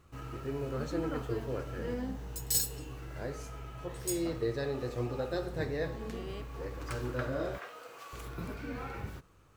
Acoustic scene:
restaurant